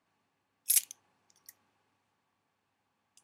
Coin sound made with the metal caps from champagne bottles.